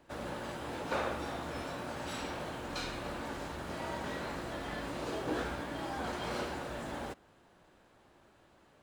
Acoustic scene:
restaurant